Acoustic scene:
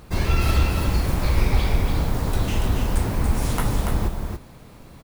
park